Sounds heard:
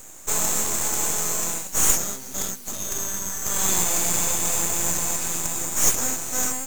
human voice